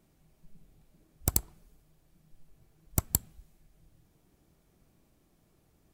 Some variations of mouse click sounds